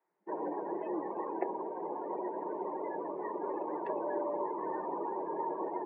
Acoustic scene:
car